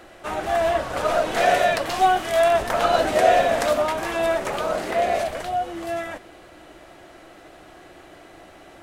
Protests on the streets of Kerala, India in January 2019